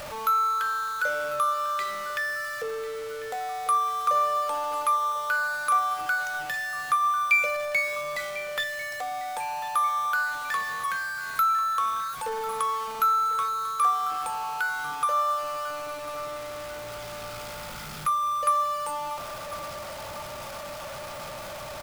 Ben Shewmaker - Music Box
Recording of a music box I own.
music, mechanical